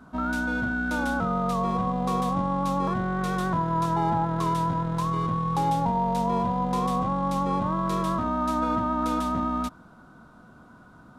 13OCT2019 ModBox Sample Recording
This recording is an organization of various loops created using ModBox.
The original ModBox project can be accessed and freely edited here:
(visible link has been shortened for ease of use, click the link to access the project)
chiptune, beatbox, retro, sample, 8bit, digital, loop, modbox, synth, melody